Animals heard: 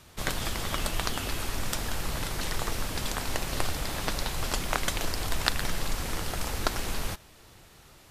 Veery